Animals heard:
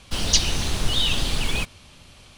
Red-eyed Vireo, Scarlet Tanager, Unknown